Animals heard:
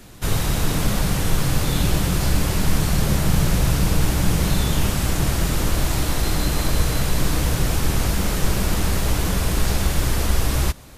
Blackburnian Warbler, Blue-headed Vireo, Yellow-rumped Warbler